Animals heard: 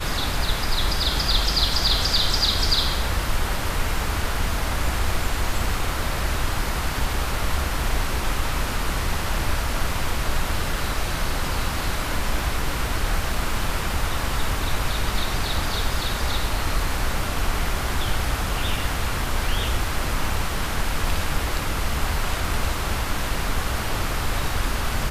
Blackburnian Warbler, Ovenbird, Red-eyed Vireo